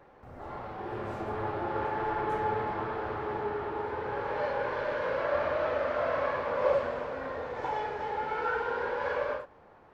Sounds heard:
race car and auto racing, car, motor vehicle (road), vehicle